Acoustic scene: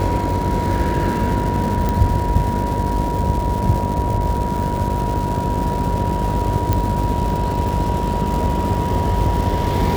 street